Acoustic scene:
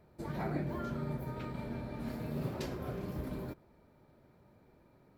cafe